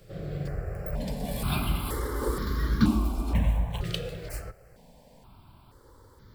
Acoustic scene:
elevator